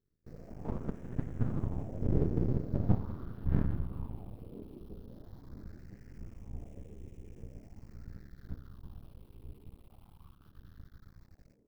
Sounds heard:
thunder, thunderstorm